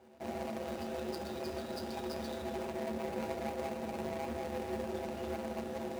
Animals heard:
Ovenbird, Red-eyed Vireo